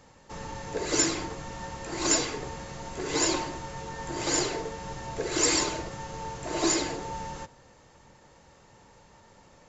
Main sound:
slide rail